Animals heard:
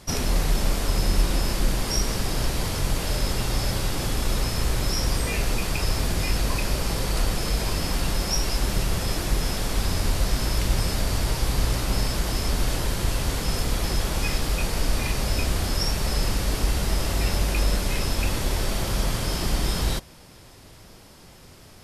Tropical Kingbird